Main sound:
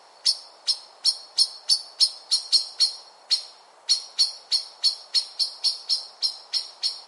bird chirp